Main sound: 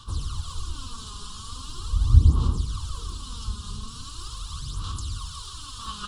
thunder